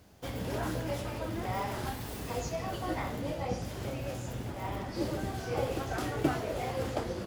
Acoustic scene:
crowded indoor